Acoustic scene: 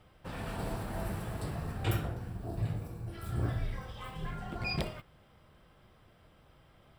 elevator